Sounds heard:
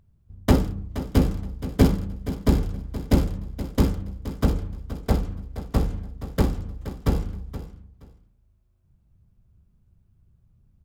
thump and thud